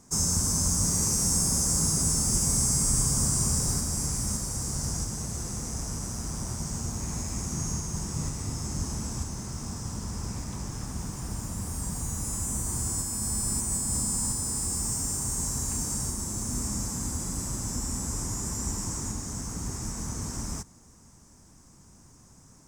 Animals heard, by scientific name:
Neotibicen canicularis